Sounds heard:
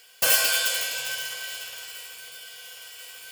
hi-hat, cymbal, percussion, musical instrument, music